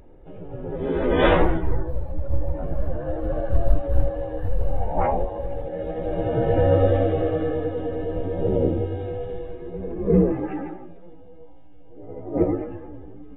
This is a conglomerate of sound clips, more than one hundred, which are put together one by one, carefully, to build a sound complex with many surprises. The sounds have been created so many ways that I can't tell you what is what any longer. It's like picking up junk and garbage from a waste bin and making something beautiful of it.